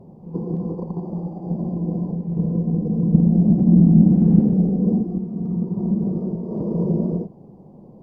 Ambiance-Eerie Wind-001
This was some creepy wind sound I made by pitching down the sound of a utensil being dragged across a counter top, then EQ'ed and added reverb. Some addition laying was also used.
It should work well for a subtle background sound for an eerie scene or alien landscape.